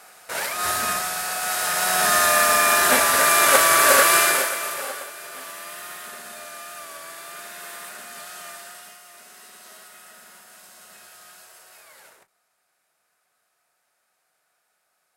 Chainsaw Stihl MSA 200 C
Cutting big piece of wood with the battery powered chainsaw from Stihl.
chainsaw, battery, battery-powered, electric, stihl, kettensaege, wood